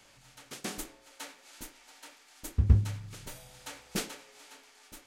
A long Jazz brush-loop at 145 bpm
brush, loops, drum, acoustic, jazz